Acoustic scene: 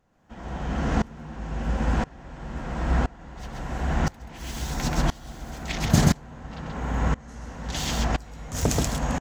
residential area